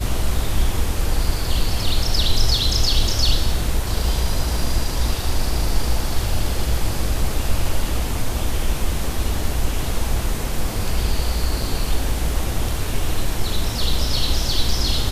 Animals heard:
Ovenbird, Pine Warbler, Red Squirrel, Red-eyed Vireo